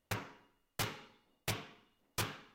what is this
eduardo balon 2.5Seg 13
bouncing, ball, bounce